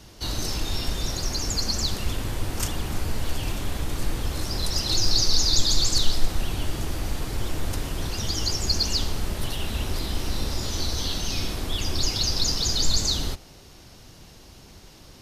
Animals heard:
Chestnut-sided Warbler, Indigo Bunting, Ovenbird, Scarlet Tanager